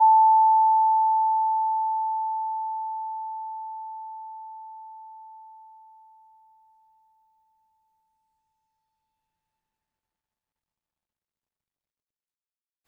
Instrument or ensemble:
vibraphone